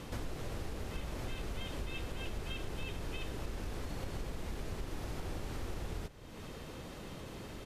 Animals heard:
Red-breasted Nuthatch